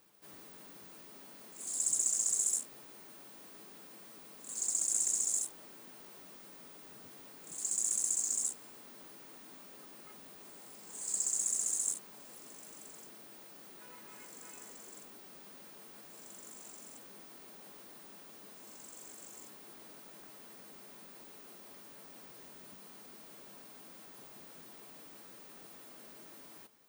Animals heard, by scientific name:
Chorthippus eisentrauti